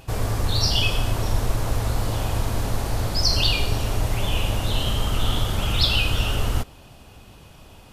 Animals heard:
Red-eyed Vireo, Scarlet Tanager